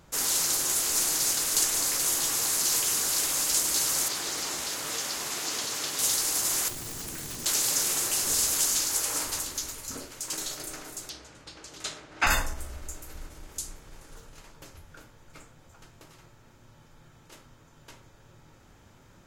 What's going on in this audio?
Shower longer faucet on and off
water, faucet, Shower